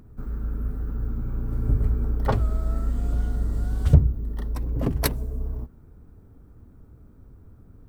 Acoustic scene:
car